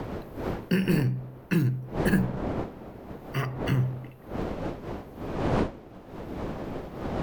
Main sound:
throat clearing